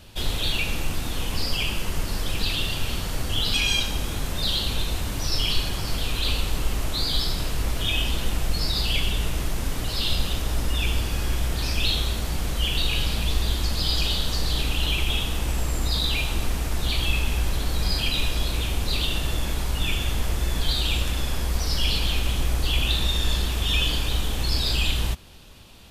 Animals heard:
Black-throated Green Warbler, Blue Jay, Ovenbird, Red-eyed Vireo, Unknown